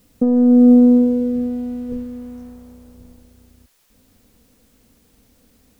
my mini guitar aria pepe
notes, string, nylon, guitar